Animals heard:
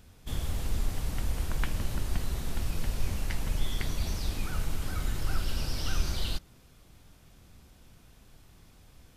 American Crow, Black-throated Blue Warbler, Chestnut-sided Warbler, Ovenbird, Pine Warbler, Veery, Yellow-bellied Sapsucker